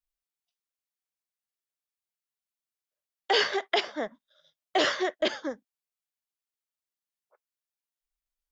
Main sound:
cough